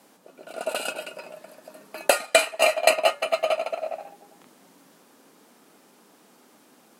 Rolling Can 01
Sounds made by rolling cans of various sizes and types along a concrete surface.